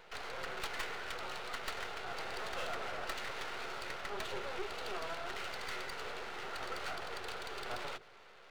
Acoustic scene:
crowded indoor